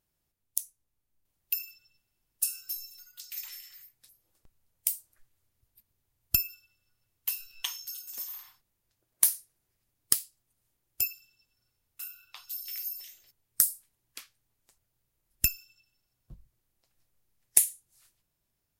Tire gauge pin ringing and clicks
Me playing around with a belt clip on a tire gauge my dad gave me. The sounds are of me taking it off and putting it back on. Recorded autolevel via TASCAM DR-07 MkII XY pattern.
Potential uses
- Grenade pins
- Firing pins on firearms (the clicking sound)
- M1 Garand clips if you're desperate in a WWII flick for school
- Possibly reverb trails for gunfire
firearm, firing, floor, grenade, gun, military, pin, pistol, rifle, tascam, throw, weapon, wood